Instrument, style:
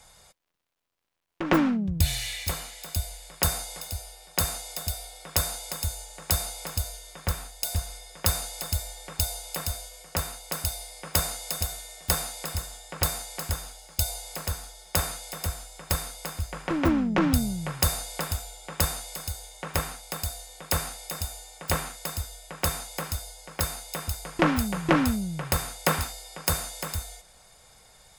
drum kit, rock